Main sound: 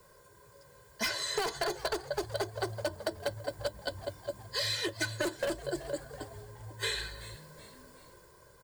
laughter